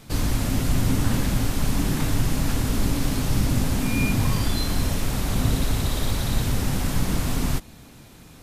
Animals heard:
Golden-crowned Kinglet, Hermit Thrush, Pine Warbler